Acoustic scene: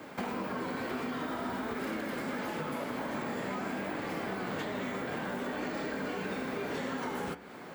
cafe